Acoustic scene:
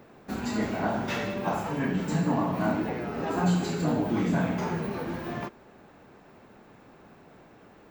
cafe